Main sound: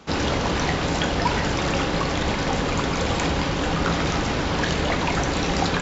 pump